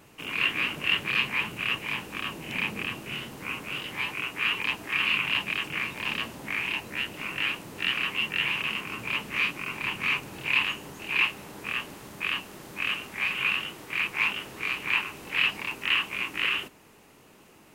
marsh frogs calling near Centro de Visitantes Jose Antonio Valverde (Donana National Park, S Spain)
ambiance, autumn, birds, donana, field-recording, frogs, marshes, nature, pond